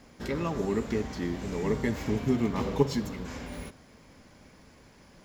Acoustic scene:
cafe